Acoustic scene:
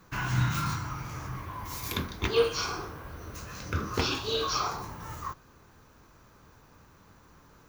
elevator